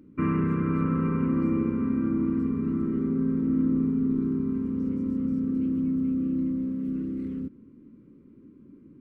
Fading piano chord without initial attack, high chord, some noise in background
drone, high